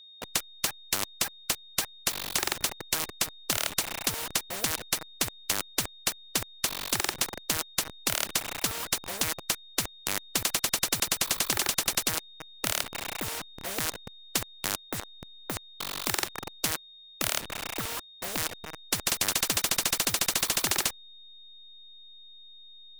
GLITCHY CHICEN
a beat made from a sample of a chicken
beat, drum, chicken